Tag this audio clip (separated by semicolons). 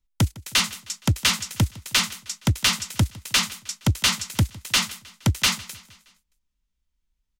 drum-loop; dnb; beat; loop; drums; drum